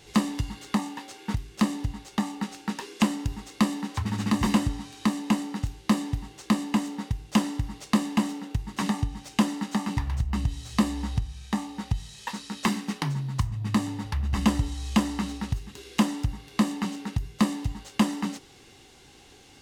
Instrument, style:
drum kit, latin